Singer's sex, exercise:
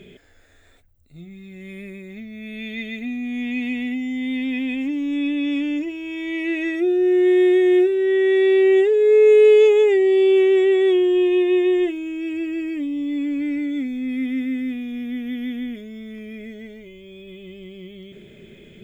male, scales